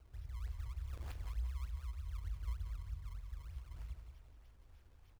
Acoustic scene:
residential area